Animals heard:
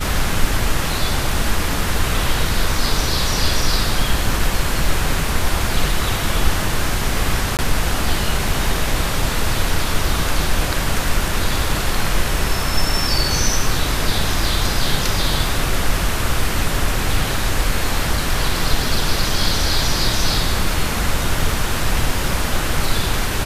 Black-throated Green Warbler, Ovenbird, Red-eyed Vireo